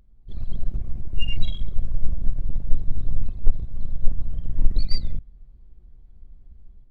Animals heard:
Eastern Wood pewee, Ovenbird, Pine Warbler, Wood Thrush